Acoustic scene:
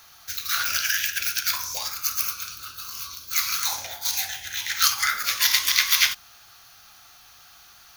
restroom